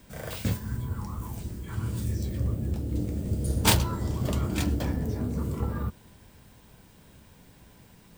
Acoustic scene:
elevator